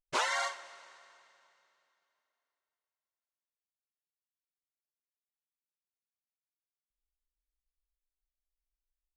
A recreation of the typical MGS detected lead.
alert, detected, gear, Metal, solid